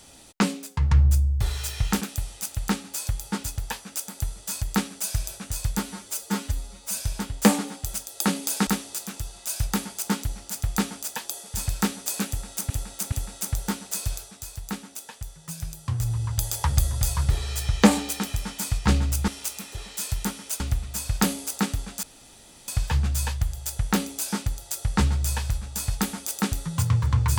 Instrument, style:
drum kit, jazz